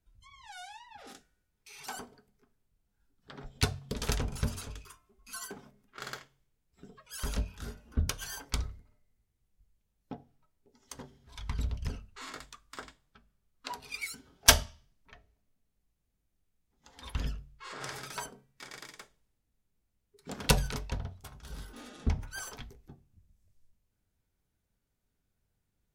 door wood interior solid open close with bolt
bolt, close, door, interior, open, solid, wood